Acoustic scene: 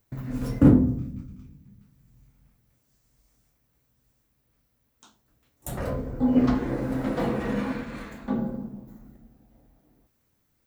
elevator